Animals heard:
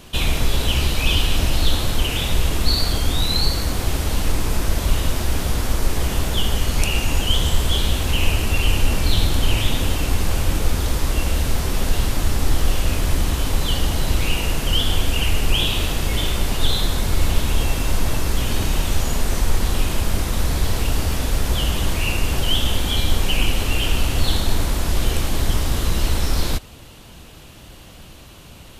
Blackburnian Warbler, Eastern Wood pewee, Hermit Thrush, Ovenbird, Red-eyed Vireo, Scarlet Tanager